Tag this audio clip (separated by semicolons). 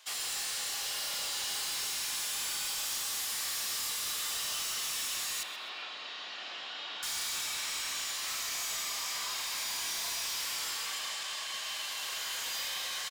industrial; metal; power-saw; synthetic